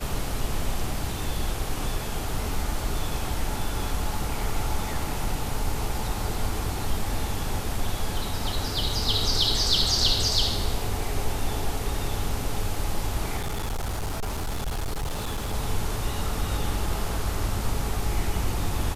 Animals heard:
Blue Jay, Ovenbird